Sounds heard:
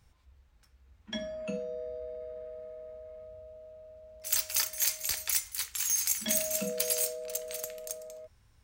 bell ringing, keychain